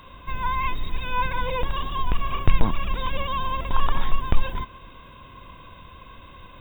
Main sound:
mosquito